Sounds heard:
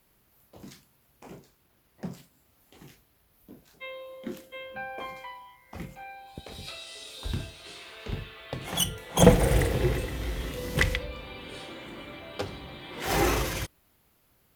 footsteps, phone ringing, window open close